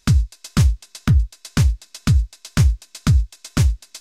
A collection of sounds created with Electribe MX1 in Vemberaudio Shortcircuit, some processing to get Toms & Hats, and a master multiband limiter to avoid peaks.
Col.leció de sons creats amb una Electribe MX1 samplejats i mapejats en Vemberaudio Shortcircuit, on han sigut processats per obtenir Toms, Hats i altres sons que no caben dins dels 9. Per evitar pics de nivell s'ha aplicat un compressor multibanda suau i s'ha afegit una lleugera reverb (Jb Omniverb) per suavitzar altres sons.
Enjoy these sounds and please tell me if you like them.
Disfrutad usando éstos sonidos, si os gustan me gustará saberlo.
Disfruteu fent servir aquests sons, si us agraden m'agradarà saber-ho.